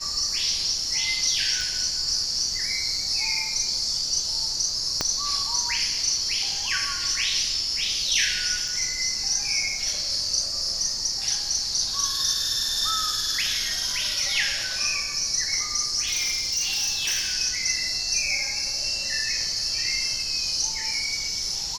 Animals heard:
Cinereous Mourner, Dusky-capped Greenlet, Hauxwell's Thrush, Plain-brown Woodcreeper, Plumbeous Pigeon, Screaming Piha, Wing-barred Piprites, unidentified bird